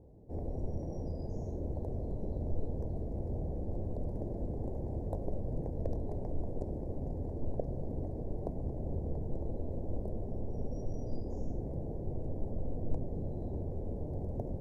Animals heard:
Black-capped Chickadee, Black-throated Green Warbler, Ovenbird